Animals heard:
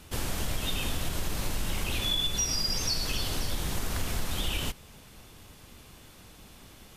Hermit Thrush, Red-eyed Vireo